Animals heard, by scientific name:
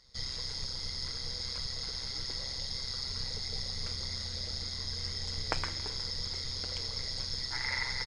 Boana albopunctata